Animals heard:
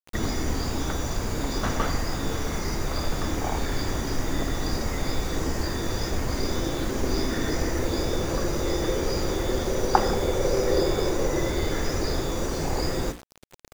unidentified bird